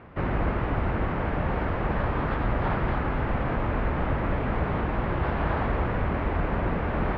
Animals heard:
Blackburnian Warbler